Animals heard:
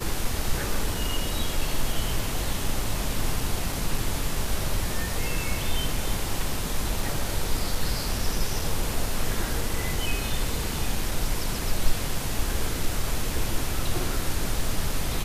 Hermit Thrush, Northern Parula, Yellow Warbler